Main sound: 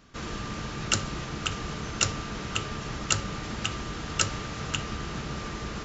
valve